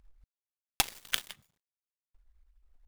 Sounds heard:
shatter, glass